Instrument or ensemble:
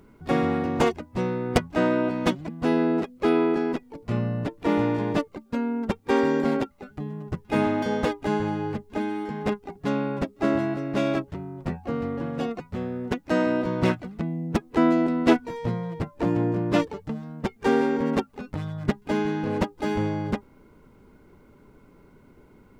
acoustic guitar